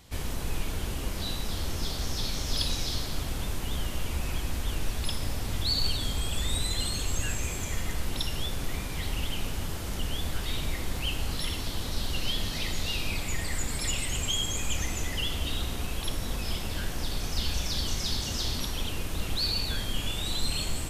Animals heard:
Black-and-white Warbler, Eastern Wood pewee, Ovenbird, Red-eyed Vireo, Rose-breasted Grosbeak